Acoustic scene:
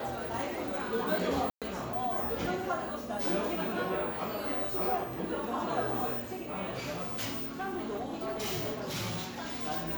cafe